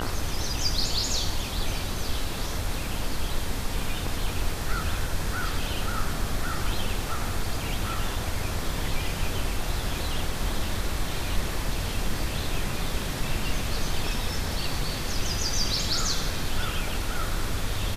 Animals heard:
American Crow, Chestnut-sided Warbler, Indigo Bunting, Red-eyed Vireo